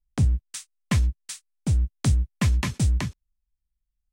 A straight up ambient beat that can be used in chillbeat productions as well.